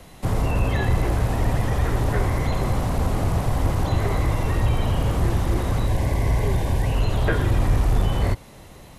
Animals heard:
American Robin, Wood Thrush